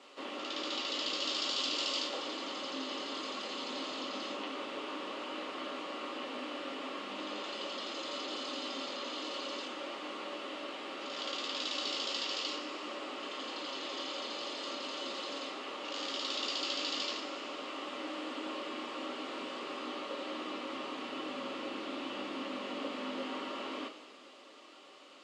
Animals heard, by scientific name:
Chorthippus biguttulus